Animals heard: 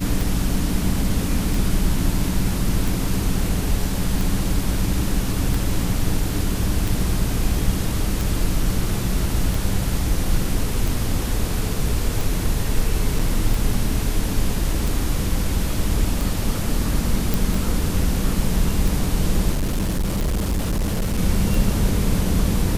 American Crow, Hermit Thrush